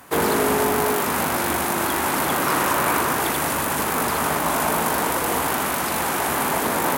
High voltage pylon - Rome
Recording carried out under a high-voltage pylon, just nearby via Pontina. Above all sound predominates noise generated by the strong electromagnetic fields, audible even to dozens of feet away and along the path of the suspended cables.
Recorded with Zoom-H4n
Registrazione effettuata sotto un traliccio dell’alta tensione a lato della via Pontina. Sopra tutti i suoni predomina il rumore generato dai forti campi elettromagnetici, udibile anche a decine di metri di distanza e lungo il percorso sospeso dei cavi.
Registrato con Zoom-H4n
magnetic, buzz, soundscape, field-recording, drone, electricity, hum